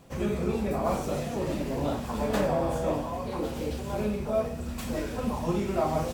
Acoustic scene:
crowded indoor